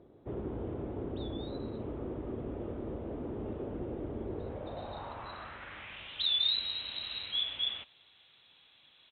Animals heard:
Eastern Wood pewee, Winter Wren